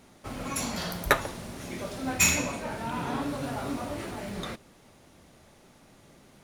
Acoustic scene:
restaurant